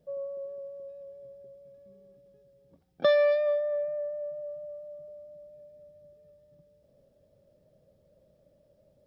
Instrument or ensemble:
electric guitar